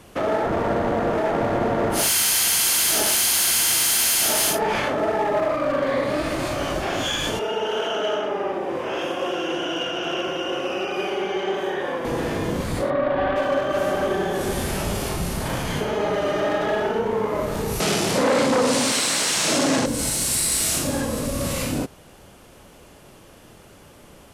Edited version of one of my office recordings processed with Paul's Extreme Sound Stretch to create a ghostlike effect for horror and scifi (not syfy) purposes.
demonic, evil, ghost, haunting, paranormal, scary, spooky, stretch, texture, voice